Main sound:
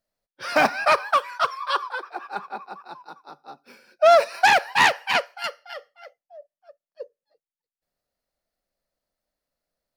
laughter